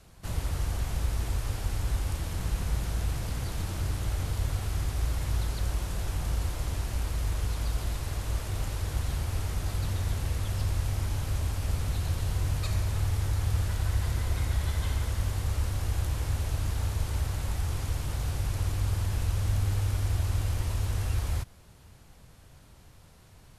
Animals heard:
American Goldfinch, Cooper's Hawk